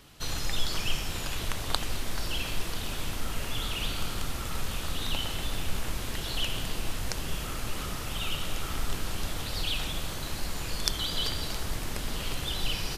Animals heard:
American Crow, Black-throated Blue Warbler, Red-eyed Vireo, Winter Wren